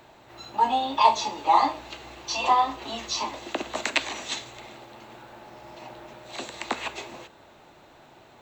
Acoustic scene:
elevator